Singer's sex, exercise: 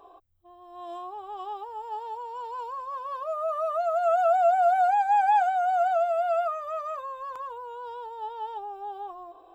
female, scales